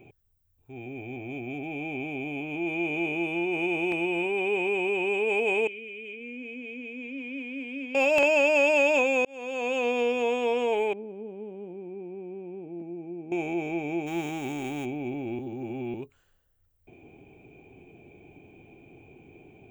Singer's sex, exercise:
male, scales